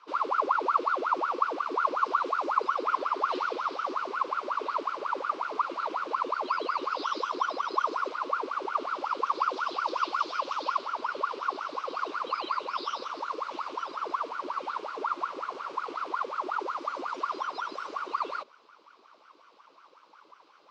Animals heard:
Black-and-white Warbler, Black-throated Blue Warbler, Black-throated Green Warbler, Ovenbird, Red-eyed Vireo, Yellow-bellied Sapsucker